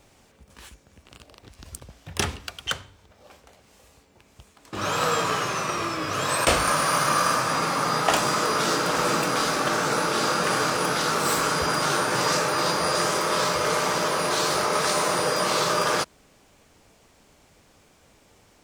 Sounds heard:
door open close, vacuum cleaner